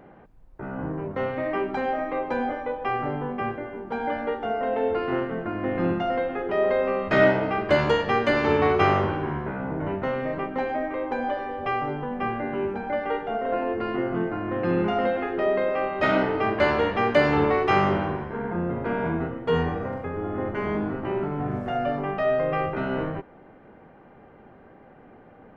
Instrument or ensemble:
solo piano